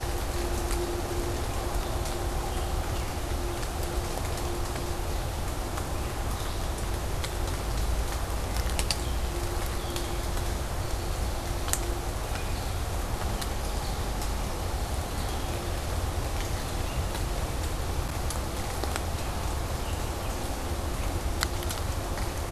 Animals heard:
unidentified bird